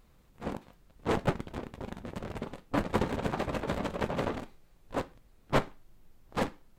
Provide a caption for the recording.
Indiana Jones Fire stick shake 2